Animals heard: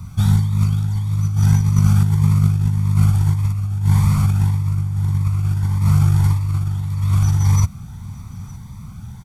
American Goldfinch